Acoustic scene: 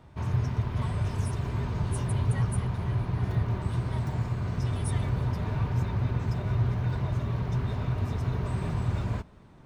car